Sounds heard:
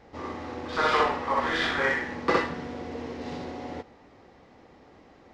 train, rail transport, vehicle